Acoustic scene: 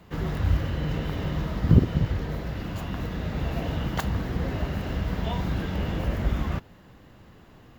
residential area